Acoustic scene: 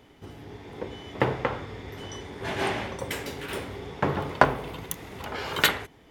restaurant